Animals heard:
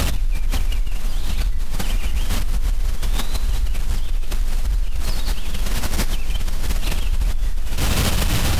Eastern Wood pewee, Red-eyed Vireo